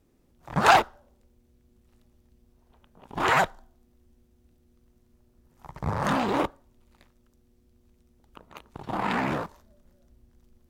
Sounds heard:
zipper (clothing), domestic sounds and home sounds